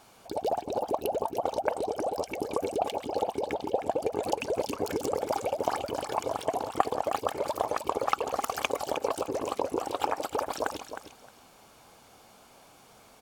Blowing through a straw into a bottle of water.